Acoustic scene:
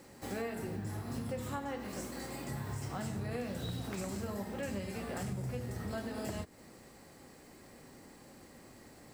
cafe